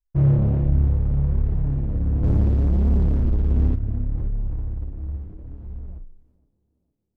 Cherno Alpha Final
rim, Jaeger, Alpha, Cherno, pacific, distortion, Horn